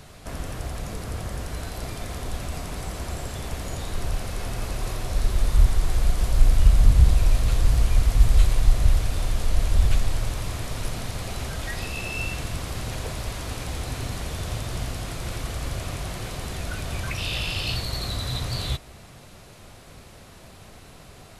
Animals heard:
Red-winged Blackbird, unidentified bird